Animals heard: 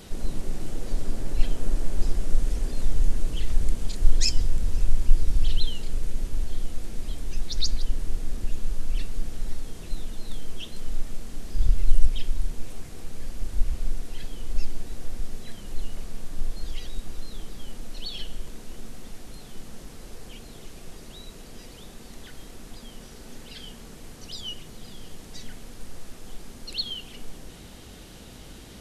Hawaii Amakihi